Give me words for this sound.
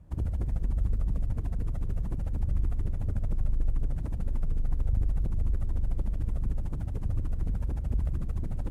A stationary helicopter sound made using GarageBand. Hope you enjoy!
ambience, ambient, cool, helicopter, helicopter-stationary